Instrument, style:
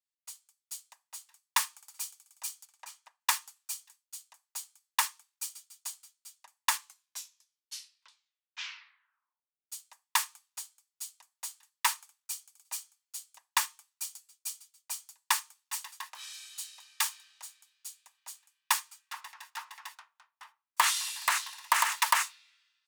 drum kit, hiphop